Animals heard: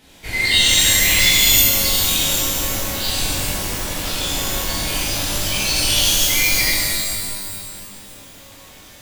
Ovenbird, Red-eyed Vireo, Rose-breasted Grosbeak